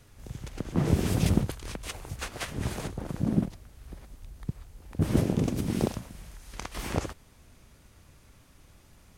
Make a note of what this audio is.
Lumipalloa pyöritetään nuoskalumessa, narinaa, myös askeleita lumessa, lähiääni.
Paikka/Place: Suomi / Finland / Vihti, Ojakkala
Aika/Date: 29.03.1996